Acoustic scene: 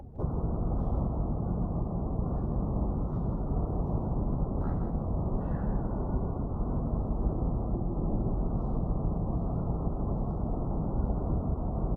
park